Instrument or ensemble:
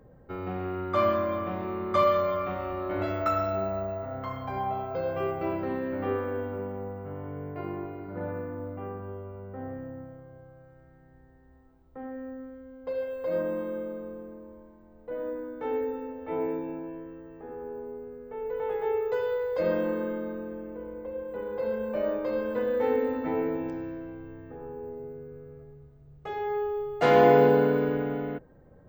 solo piano